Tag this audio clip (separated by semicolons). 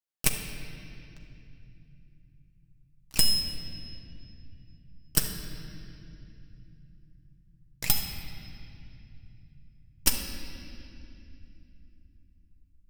clink; lighter; metal; request; unprocessed